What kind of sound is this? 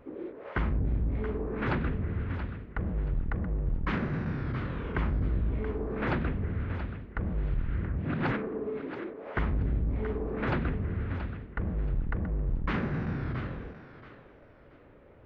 Slow Beast (Mixdown)
This is a 109 BPM loop I made for a song released in 2007. This is the mixdown, but there is a highpass and a lowpass version of this beat as well.
Hope you like it.
109, beat, bpm, dark, loop, low, slow